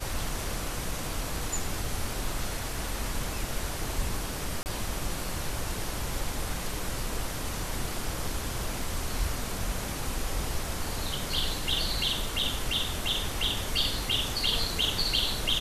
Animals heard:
Gray Apalis